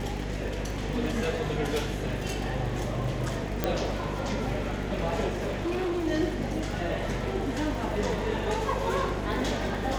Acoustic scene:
crowded indoor